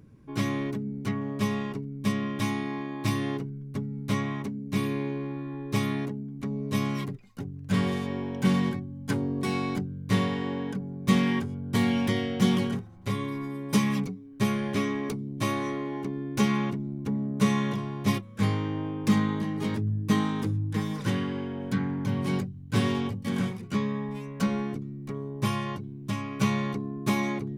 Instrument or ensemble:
acoustic guitar